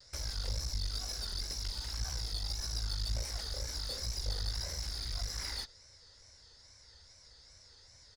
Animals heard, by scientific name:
Boana albopunctata, Boana lundii, Physalaemus cuvieri